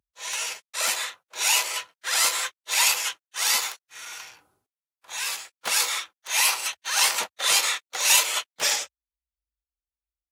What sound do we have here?
rc car wheel turn
Servo sounds from a remote control car.